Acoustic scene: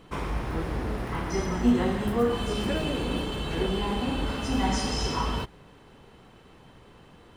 subway station